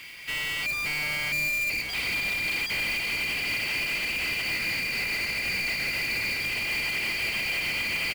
A recording of a computer connecting to the internet with a dial-up connection. I only edited it a little bit, just condensing it and removing background noise.